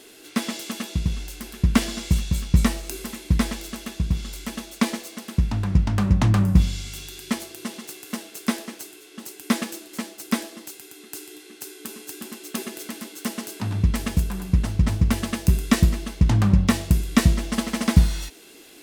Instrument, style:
drum kit, jazz